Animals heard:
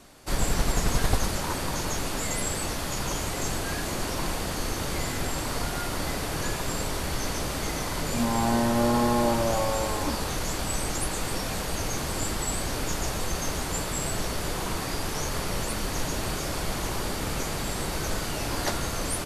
Chestnut-capped Brushfinch